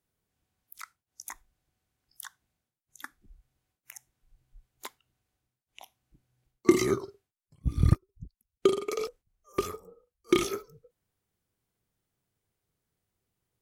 throat, mouth and nasal sounds
Collection of various common sounds that humans make with mouth and nose (coughing, burping, breathing, ...), processed (selection, noise removal, ...) to be immediately usable.
coughing, mouth, belch